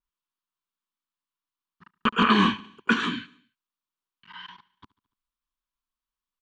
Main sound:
throat clearing